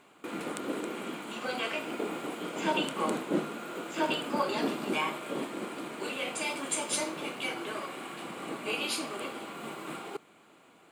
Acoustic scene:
subway